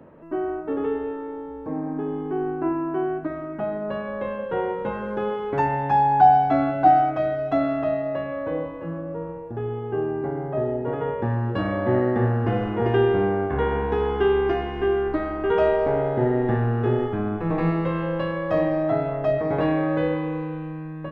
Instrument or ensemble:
solo piano